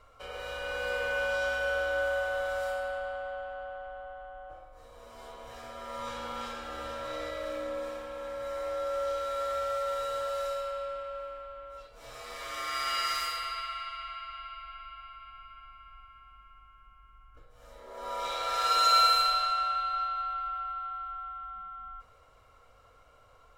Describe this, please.
Sweep-Cymbal
Sounds of a bowed Crash-Cymbal.